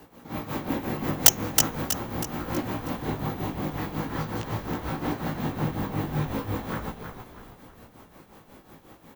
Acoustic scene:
elevator